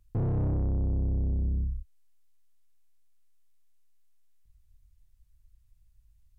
made with vital synth